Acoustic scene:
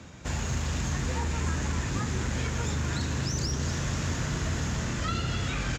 residential area